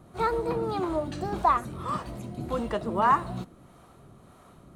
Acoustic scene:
restaurant